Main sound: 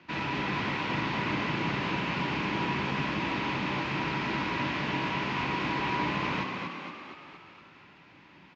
fan